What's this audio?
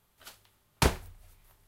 The Sound of me jumping, with a heavy thud of a landing
jumping, jump, thud